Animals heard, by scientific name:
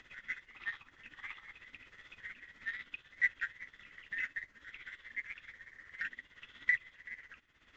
Boana bischoffi, Dendropsophus nahdereri, Leptodactylus latrans, Scinax perereca, Sphaenorhynchus surdus